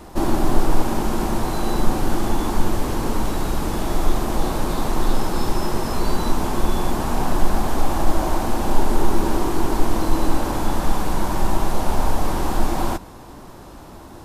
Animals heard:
Black-capped Chickadee, Black-throated Green Warbler, Ovenbird